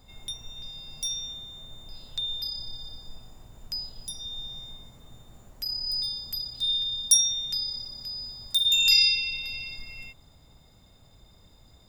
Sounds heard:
chime, bell